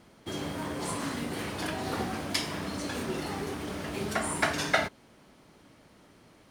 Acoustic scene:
restaurant